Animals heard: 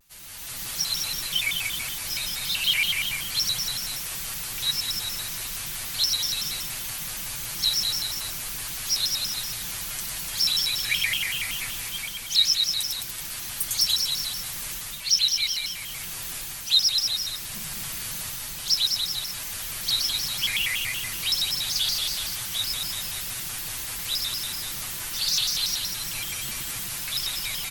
African Pied Wagtail, Brimstone Canary, Common Bulbul